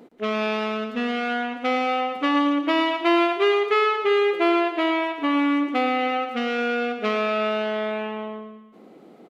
Sax Tenor - A minor - scale-bad-rithm-staccato-minor-harmonic
Part of the Good-sounds dataset of monophonic instrumental sounds.
instrument::sax_tenor
note::A
good-sounds-id::6229
mode::harmonic minor
Intentionally played as an example of scale-bad-rithm-staccato-minor-harmonic
good-sounds, scale